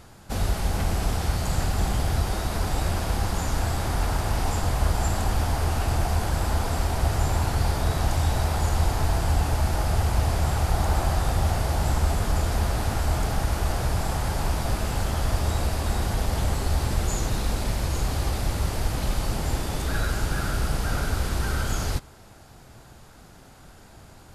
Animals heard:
American Crow, unidentified bird